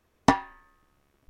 My rim shot on my snare with no snap.